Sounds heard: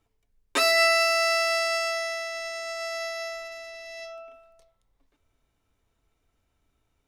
bowed string instrument, musical instrument, music